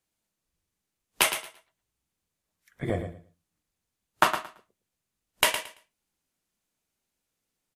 DVD Case Opening & Closing
Incredibly clear quality of a DVD case opening and closing, I used Audacity to remove some of my camera's noise and the result honestly blew me away.
At around 3 seconds in I say "Again", to clarify that I was opening and closing it one more time, edit where needed.